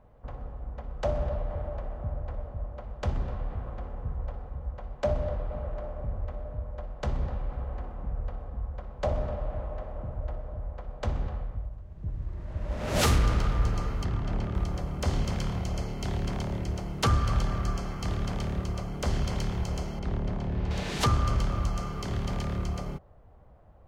Short hard-hitting trailerish track.
Can probably be used for a product video, movie or similar.